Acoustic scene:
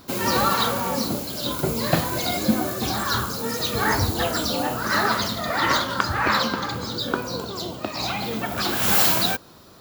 residential area